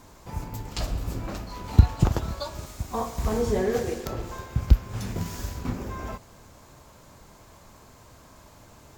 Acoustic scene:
elevator